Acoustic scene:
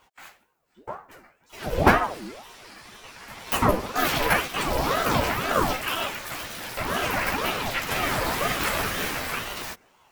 restroom